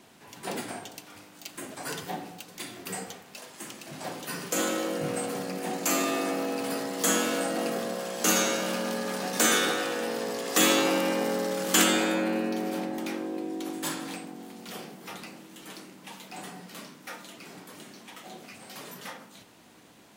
clock scape bad iburg
Recorded with the iPhone (iTalk App) in the clock museum Bad Iburg close to Osnabrück, Germany. I walked through the room while recording.
sound, ticking, clockworks, bell, clock, museum, tac, chime, tic